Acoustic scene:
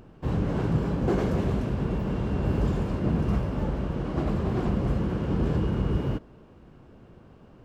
subway